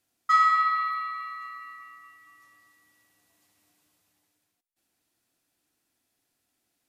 flask ping
A stainless steel flask hit with a fingernail making a nice resonant ping. Oops, the flask can be heard moving very slightly, but that doesn't really matter because the ping is still pretty loud over it. Recorded with a 5th-gen iPod touch.